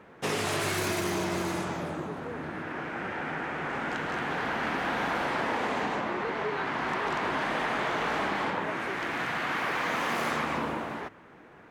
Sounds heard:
traffic noise and roadway noise, motor vehicle (road), vehicle